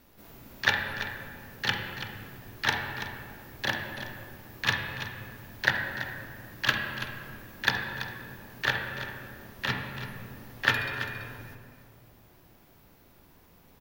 Timex analog office clock, rear perspective, more pronounced mechanical ticks with occasional second hand vibration
Recorded in mono 44.1/16 from an Earthworks SR69 into a Zoom H4n, trimmed with a bit of gain boost and a bit of noise filtering